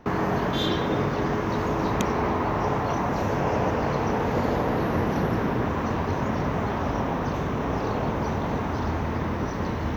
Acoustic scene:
street